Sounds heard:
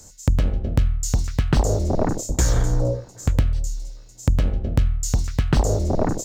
drum kit, percussion, musical instrument, music